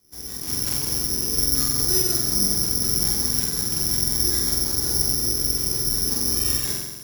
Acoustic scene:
residential area